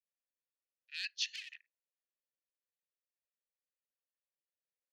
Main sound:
sneeze